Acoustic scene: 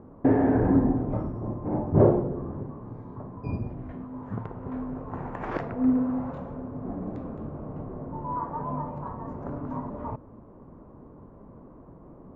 elevator